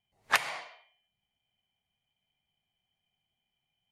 A metallic bolt being moved harshly